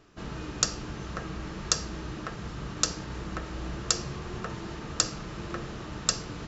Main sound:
valve